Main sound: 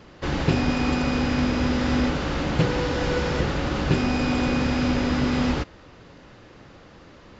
slide rail